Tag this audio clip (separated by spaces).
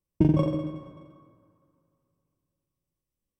Effects Design Interface Sound GUI Game Beep SFX Menu